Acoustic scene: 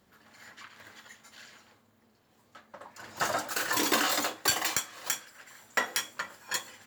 kitchen